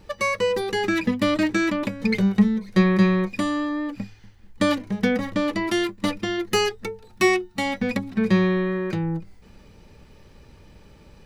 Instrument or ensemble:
acoustic guitar